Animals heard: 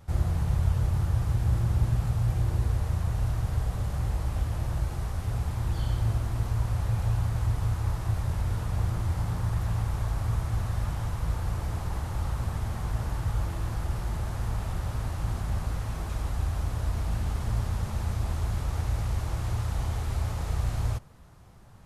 Red-eyed Vireo